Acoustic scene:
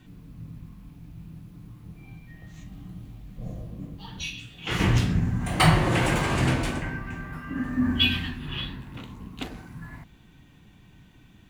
elevator